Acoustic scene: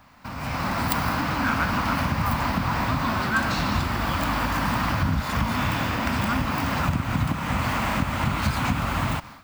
park